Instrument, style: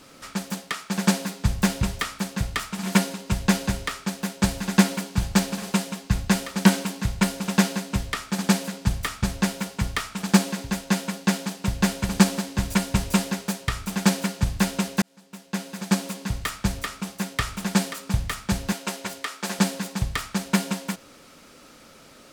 drum kit, latin